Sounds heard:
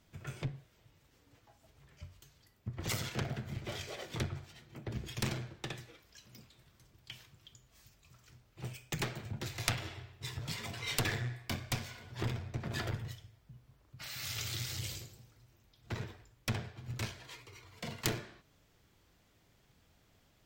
cutlery dishes, running water